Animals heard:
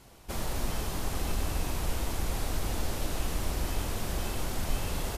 Red-breasted Nuthatch